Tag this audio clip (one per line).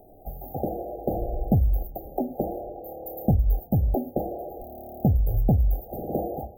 awesome
8-bit
drums
sample
chords
loops
synth
drum
hit
video
loop
synthesizer
melody
digital
samples
music
sounds
game